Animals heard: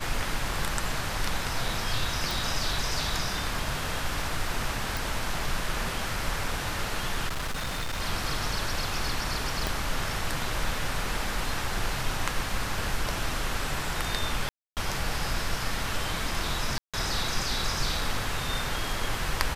Black-capped Chickadee, Ovenbird